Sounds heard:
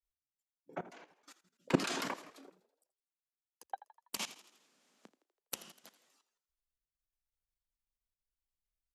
door open close, light switch